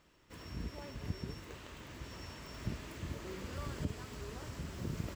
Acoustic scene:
street